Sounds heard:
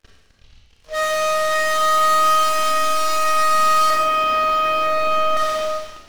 wind instrument and woodwind instrument, musical instrument, music